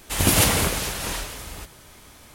Swirling Velvet Cloak 2
Recording of me swirling a velvet cloak.
Low-mid frequency thumping and high-mid frequency fabric on fabric swooshing.
Recorded with a Zoom H4N Pro field recorder.
Corrective Eq performed.
cloak, clothes, clothing, fabric, rustling, swirl, swirling, swoosh, swooshing, velvet, velvet-cloak